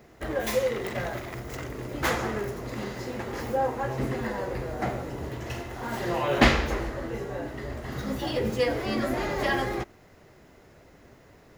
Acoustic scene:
cafe